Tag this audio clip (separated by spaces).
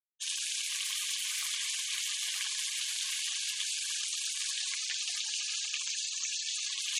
kitchen pan frying